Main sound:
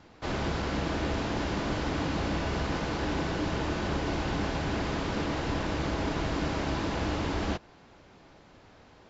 fan